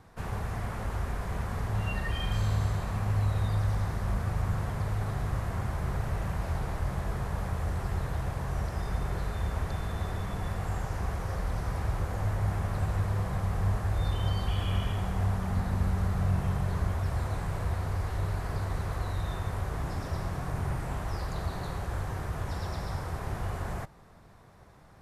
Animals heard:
American Goldfinch, Red-winged Blackbird, Song Sparrow, Wood Thrush